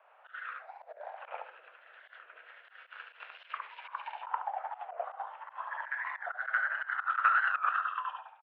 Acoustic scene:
restroom